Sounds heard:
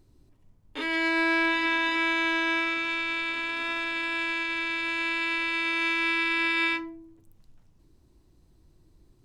bowed string instrument, musical instrument, music